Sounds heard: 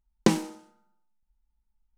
snare drum, drum, percussion, musical instrument, music